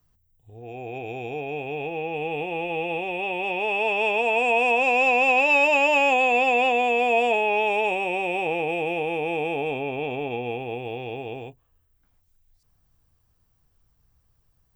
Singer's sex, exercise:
male, scales